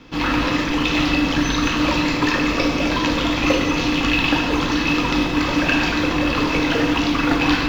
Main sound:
pump